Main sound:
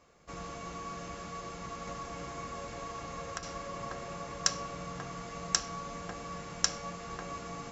valve